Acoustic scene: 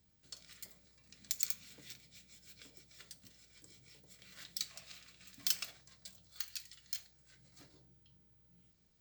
kitchen